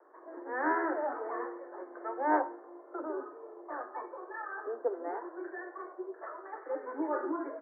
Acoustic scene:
crowded indoor